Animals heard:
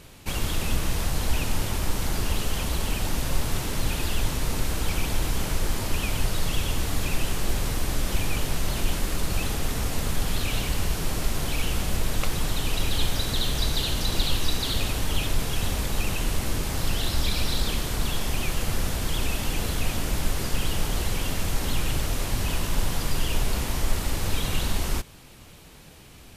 Mourning Warbler, Ovenbird, Red-eyed Vireo